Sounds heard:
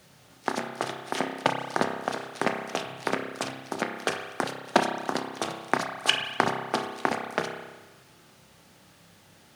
run